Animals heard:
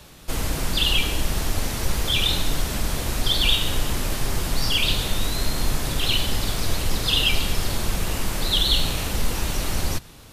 Eastern Wood pewee, Ovenbird, Red-eyed Vireo, Yellow-rumped Warbler